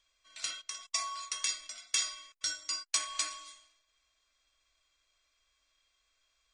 Machine loop 17
Various loops from a range of office, factory and industrial machinery. Useful background SFX loops